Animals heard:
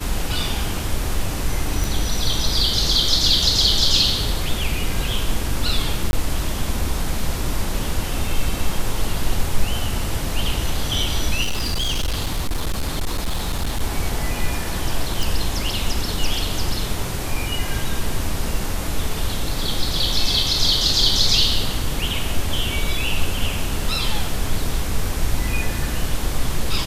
Black-throated Green Warbler, Ovenbird, Scarlet Tanager, Wood Thrush, Yellow-bellied Sapsucker